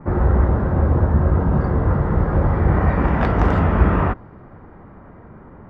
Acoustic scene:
residential area